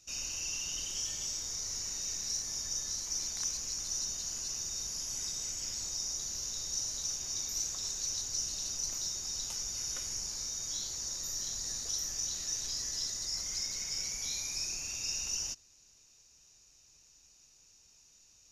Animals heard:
Black-faced Antthrush, Buff-breasted Wren, Goeldi's Antbird, Striped Woodcreeper